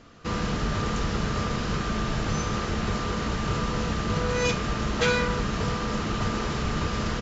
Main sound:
slide rail